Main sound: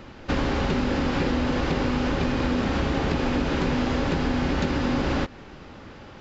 slide rail